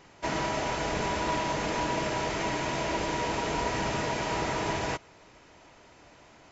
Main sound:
fan